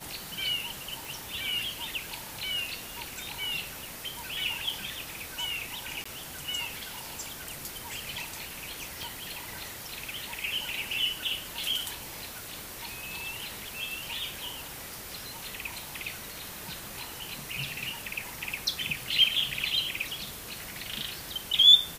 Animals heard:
Common Bulbul, Red-fronted Barbet, Yellow-breasted Apalis